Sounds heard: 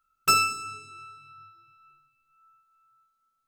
keyboard (musical), musical instrument, music